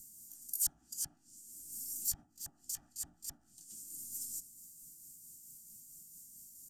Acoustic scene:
kitchen